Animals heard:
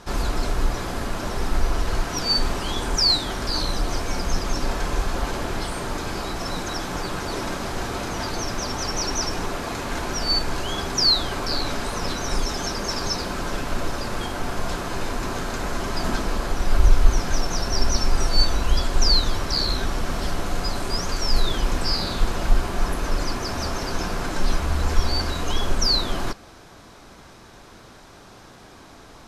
Rufous-collared Sparrow, Slate-throated Redstart